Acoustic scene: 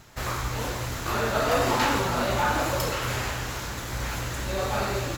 restaurant